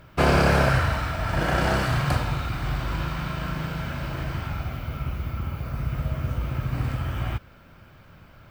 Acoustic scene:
residential area